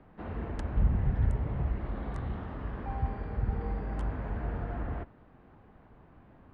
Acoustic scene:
street